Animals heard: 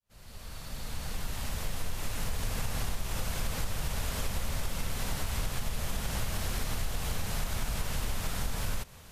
Pine Warbler